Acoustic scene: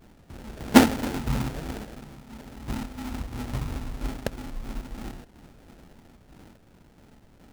elevator